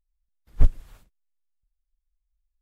Grabbing a piece of fabric. Recorded with Stellar X2 condenser mic.
clothing, fabric, cloth, shirt, grab